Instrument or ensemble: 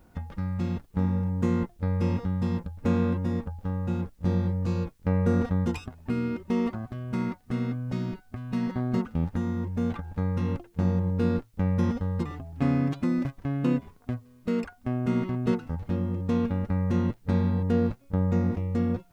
acoustic guitar